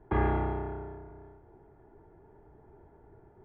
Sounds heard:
piano, keyboard (musical), musical instrument, music